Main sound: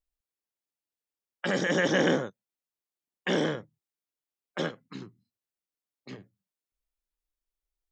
throat clearing